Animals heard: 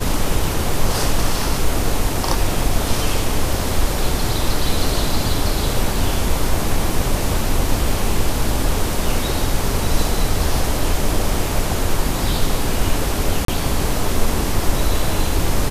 Black-throated Green Warbler, Ovenbird